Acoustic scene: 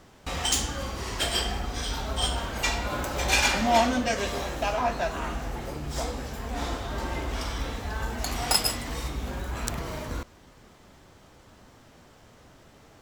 restaurant